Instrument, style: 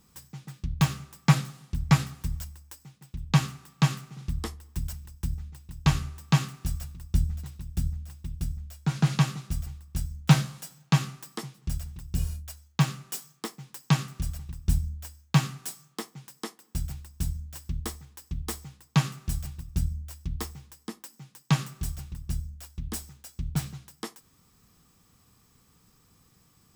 drum kit, funk